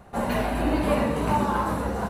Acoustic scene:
cafe